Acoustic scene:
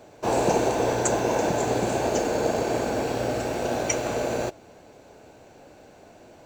car